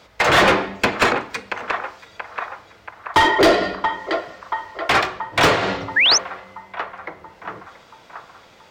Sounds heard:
cutlery dishes, microwave